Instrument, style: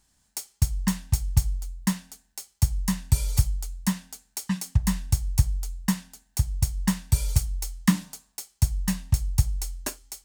drum kit, rock